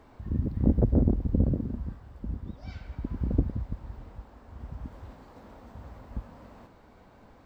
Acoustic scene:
residential area